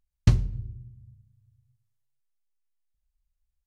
SonorPhonic9PlyBeechRockKitKick24x18
Toms and kicks recorded in stereo from a variety of kits.